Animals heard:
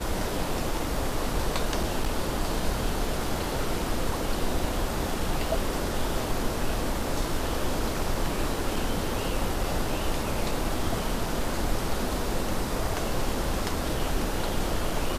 Scarlet Tanager